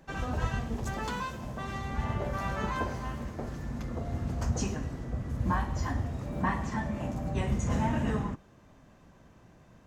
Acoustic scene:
subway station